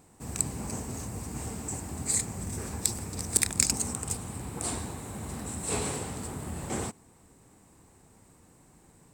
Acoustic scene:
subway station